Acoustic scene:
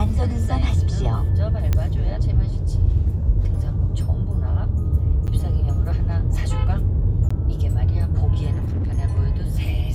car